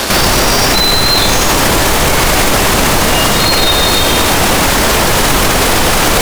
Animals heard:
Black-throated Green Warbler, Hermit Thrush